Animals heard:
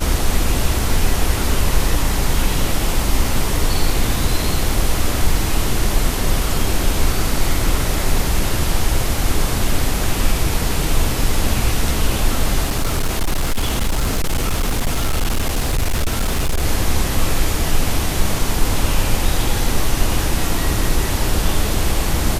Eastern Wood pewee